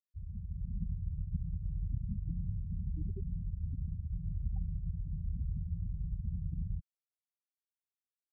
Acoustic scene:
bus